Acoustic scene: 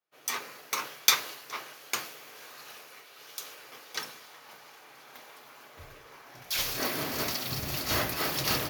kitchen